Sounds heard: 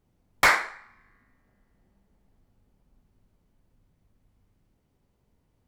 clapping, hands